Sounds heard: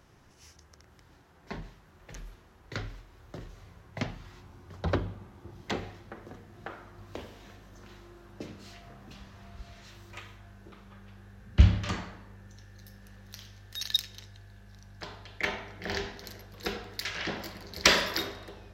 door open close, footsteps, keychain